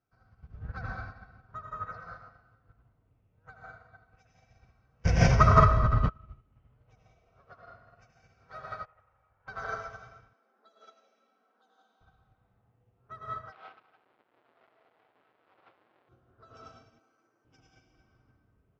Barking Geese echo
goose, honking, honk, pond, quack, geese